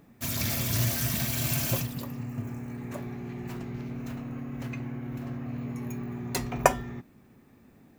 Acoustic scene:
kitchen